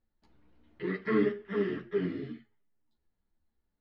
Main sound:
throat clearing